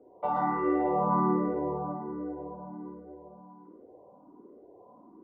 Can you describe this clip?
A short fanfare to play when a task is finished successfully. 3 of 3